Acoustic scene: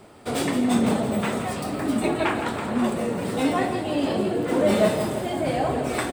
restaurant